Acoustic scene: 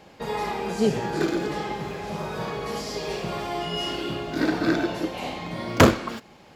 cafe